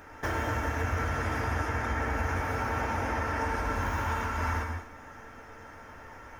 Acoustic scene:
street